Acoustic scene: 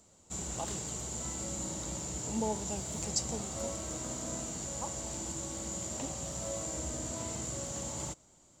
cafe